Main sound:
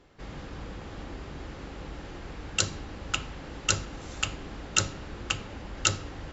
valve